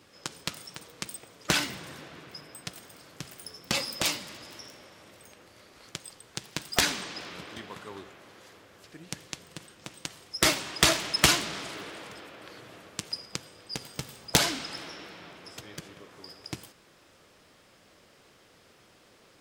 adult professional boxer hits punching bag with trainer comments in Russian 02
Professional boxer hits punching bag while training routine, his trainer gives some comments in Russian language. Huge reverberant gym.
Recorded with Zoom F8 field recorder & Rode NTG3 boom mic.
training, hits, punching, gym, fighter, kid, box, boxing, trainer, sport, Russian, punch, boy, punching-bag